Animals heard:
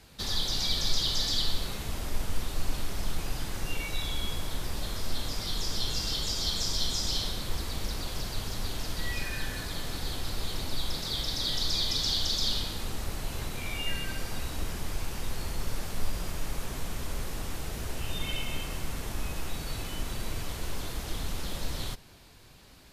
Hermit Thrush, Ovenbird, Winter Wren, Wood Thrush